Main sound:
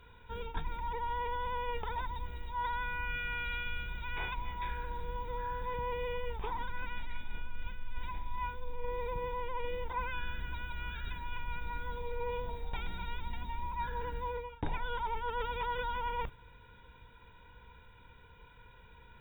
mosquito